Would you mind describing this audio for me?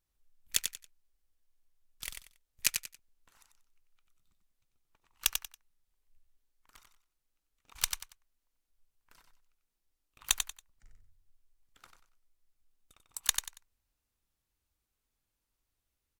Pistols/Handguns manipulated and toyed with
Sound of various airsoft handguns, both metallic and ABS (Plastic), being cocked, decocked, magazine pulled in and out, trigger pressed when empty, and at the end, a plastic shotgun being cocked and fired.
The weapons being recorded (in order of appearance) are a metallic KJW KP-05 (Hi-Capa, 1911-esque); metallic WE Colt 1911; a ABS Tokyo Marui Beretta M92F, and a chinese plastic short-barreled shotgun.
Recorded with a Studio Projects B1 + M-Audio Fast Track Pro, in a recording studio.
1911, weapon